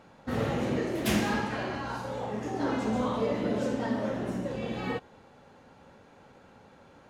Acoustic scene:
crowded indoor